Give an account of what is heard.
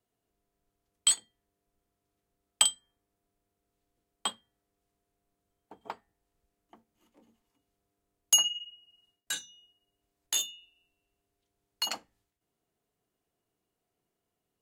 Recoreded with Zoom H6 XY Mic. Edited in Pro Tools.
Shot glass hits objects on a shelf.
dishes, hit